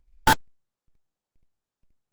enemy red
pong, beep